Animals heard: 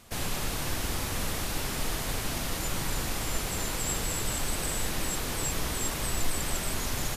Golden-crowned Kinglet